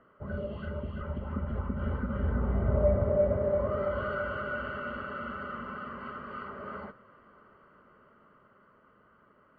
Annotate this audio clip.
Whispering Man
Vocal: Mr ROTPB
Recorded Tascam DR-05X
SFX conversion Edited: Adobe + FXs + Mastered
Soumdscape, effects, fx, Atmosphere, Horror, Ambient, Noise, Movie, Alien, Creatures, Futuristic, Voice, Field, space, Radio, Scary, Recording, Sound, Film, Vocal, Dark, Man, SFX, Cinematic, Whispering, sound-effects